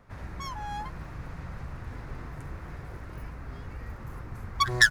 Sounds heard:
bird, wild animals, animal